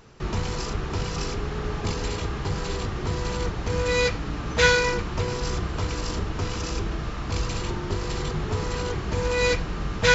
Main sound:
slide rail